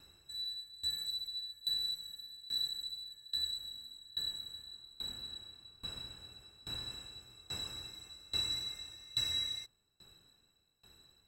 pauled bridge Horror Texture
Pauled a metal sound and created a long dark texture
Ambiance, creepy, haunted, horror, metal, pauled, sinister, spooky, suspense, terror, texture, thrill